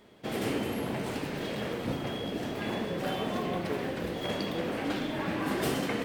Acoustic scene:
subway station